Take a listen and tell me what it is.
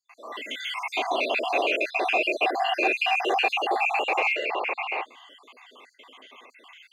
2. of 4 Monster Screams (Dry and with Reverb)
Monster Scream 2 WET
wet, Huge, Growl, Spooky, Film, Scream, Roar, Movie, Creepy, Sounddesign, Sci-Fi, High, Fantasy, Mystery, Horror, Atmosphere, Scary, pitch, Game, Creature, Eerie, Strange, Effect, Sound-Design, Sound, Reverb, Monster